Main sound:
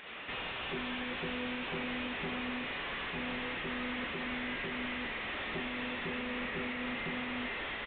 slide rail